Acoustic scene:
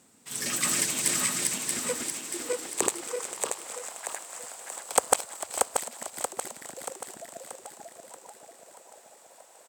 kitchen